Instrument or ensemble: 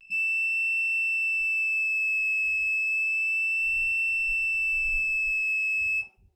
renaissance organ